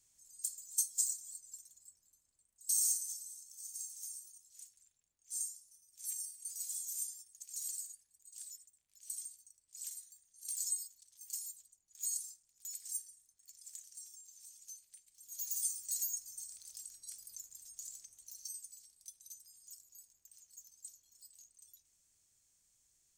Indian Gungroos Ankle Bells Improv
Indian Gungroos (small bells) on an ankle strap, made for dancers to play percussion with their feet. I improvised while holding one, and later two, of them in my hands. I shook them, rattled them, moved them around, etc.
Recorded with Zoom H2n in MS-steroe.
metallic, spiritual, copper, shaking, bells, anklet, Indian, iron, metal, instrument, ghungroos, ankle-bells, salangai, bronze, percussive, ghungur, rattling, ghungroo, percussion, rattle, ghunghroo, ghunghru, ethnic, ancient, small-bells, indian-music